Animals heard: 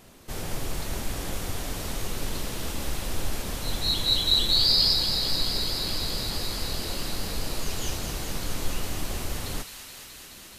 Black-throated Blue Warbler